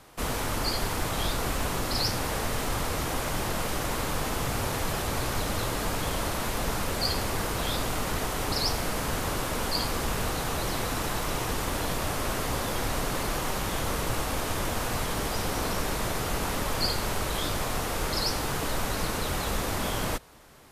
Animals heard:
Dusky Flycatcher, Ruby-crowned Kinglet